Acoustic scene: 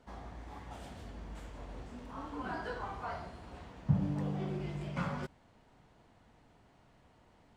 cafe